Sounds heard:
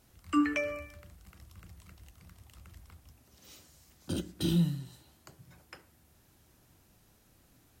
keyboard typing, phone ringing